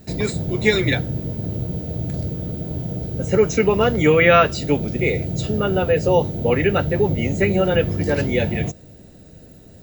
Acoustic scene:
car